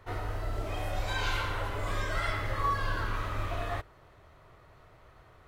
A playground in the south of France, children are yelling, screaming. There is also the noise of an air conditioning in the back. Rec with R09.